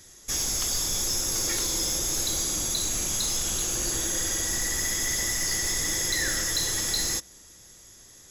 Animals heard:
Buff-throated Woodcreeper, Cinnamon-throated Woodcreeper